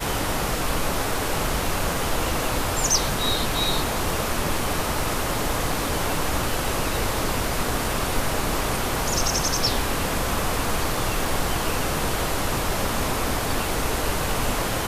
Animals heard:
Mountain Chickadee